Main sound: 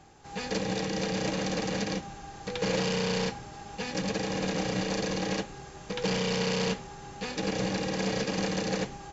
slide rail